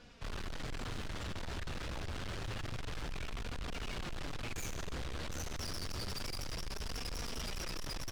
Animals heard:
American Robin, Eastern Chipmunk